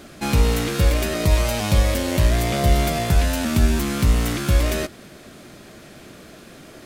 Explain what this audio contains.
Synth Guitar Beat Music
Music, Free, Beat, Guitar, Sound, Synth